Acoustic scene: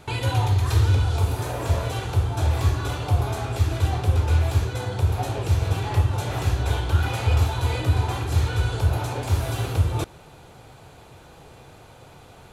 cafe